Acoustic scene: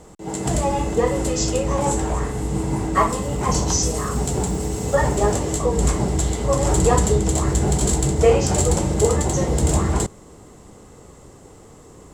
subway